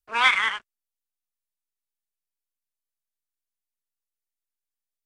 Siamese cat meow 2